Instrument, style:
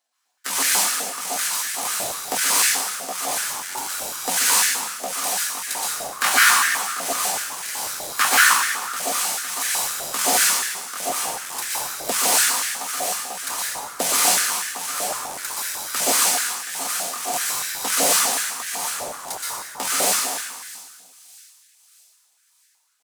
drum kit, funk